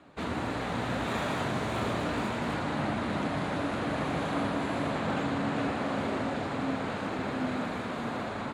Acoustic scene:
street